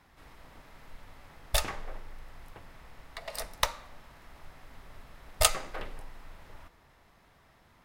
Jack cable plug-in
This is a sound of a cable jack being connected and disconnected from an input at MTG (UPF). MTG is a research group specialised in audio signal processing, music information retrieval, music interfaces, and computational musicology.
cable, input, jack, mtg, plug-in, upf